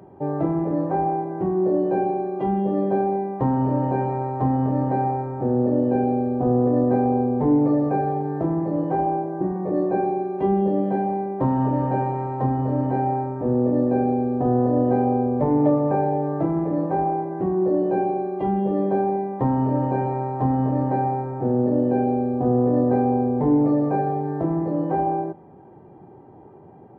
Piano loops 055 octave long loop 120 bpm
120, 120bpm, bpm, free, loop, Piano, pianomusic, reverb